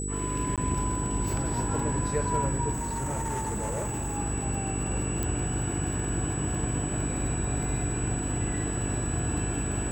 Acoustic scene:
subway